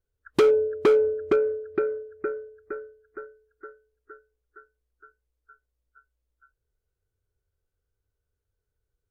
CS Magn Obj 2 spr 2 bands Samples 6
Hits from a contact mic instrument with 2 rubber bands and 2 springs.
noise, spring, contact